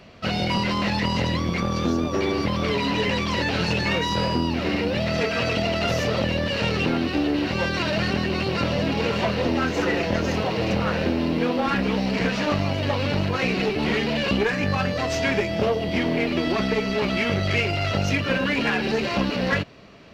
peace and anarchy7
Another set of argument snippets from a different cassette recording of band practice tapes from the late 80's. Recorded with the built in mic on a little cassette recorder. A false hope... the argument cools down slightly and becomes inaudible for a moment, then without warning, it swells again. We continue our tedious rehearsal despite the obvious distraction.
angry, argument, human, lofi, peace-and-anarchy